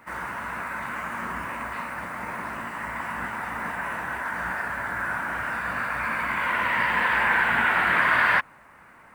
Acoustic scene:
street